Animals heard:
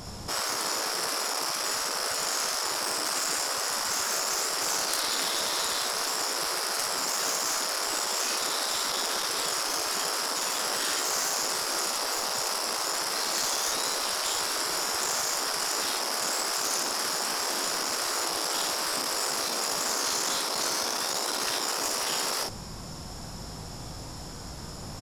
American Crow, Black-capped Chickadee